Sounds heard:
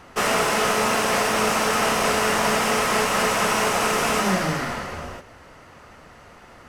domestic sounds and home sounds